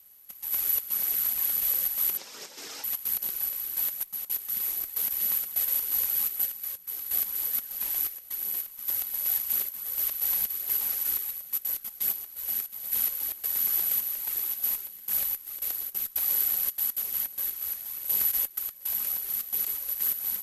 Russian FM NordLead 3 3
nordlead, 1, 3